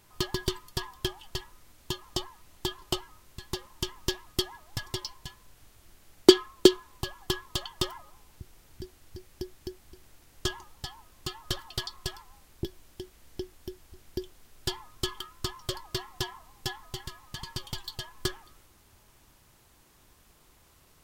mostly empty soda can playing
Me tapping random rhythms on the side of a 7-up can held by it's tab at a 70-degree angle under the mic with the opening facing the mic. It has just a few drops left in it. The soda sloshes around verrying the tone with each strike. Recorded with cheap 12-year-old Radio Shack mic.
slosh, soda, booing, finger-nails, playing, metallic, lowfi, liquid, sloosh, metal, soda-can, random, boing, percussion, tapping, can, pop-can, rhythms